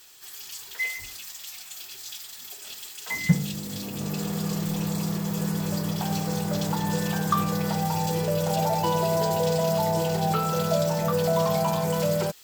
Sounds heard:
microwave, phone ringing, running water